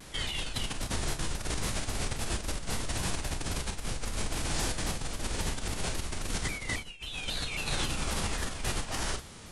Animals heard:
Hermit Thrush, Ovenbird